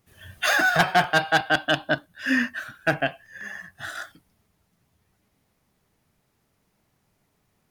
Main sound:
laughter